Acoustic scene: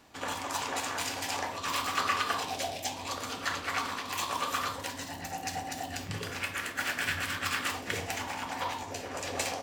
restroom